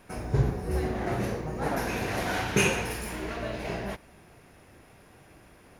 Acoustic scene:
cafe